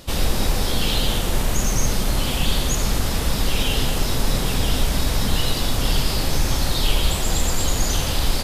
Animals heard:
Black-capped Chickadee, Black-throated Blue Warbler, Red-eyed Vireo